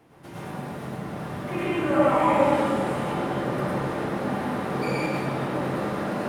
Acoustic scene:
subway station